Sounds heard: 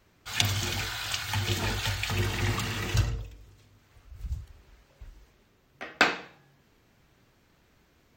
cutlery dishes, running water